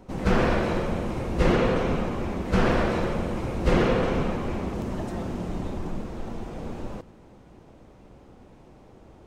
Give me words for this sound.
This is the sound of a 3000 pound drop forge coming down in a factory that forges tools
factory, boom, industrial, Drop-Forge